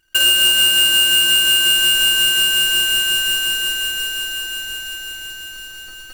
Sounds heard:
musical instrument, music